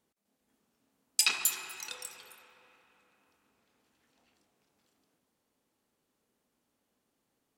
Dropped, crushed egg shells. Processed with a little reverb and delay. Very low levels!
crackle, crunch, crush, drop, eggshell, ice, splinter